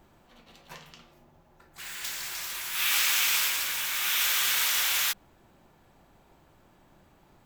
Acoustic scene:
restroom